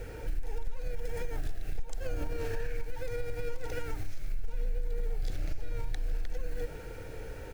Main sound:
mosquito